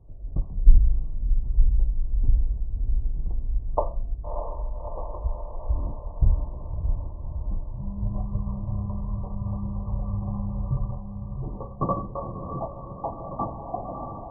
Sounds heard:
cutlery dishes, footsteps, light switch, running water